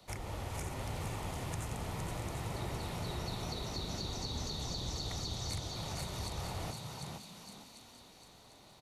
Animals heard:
Ovenbird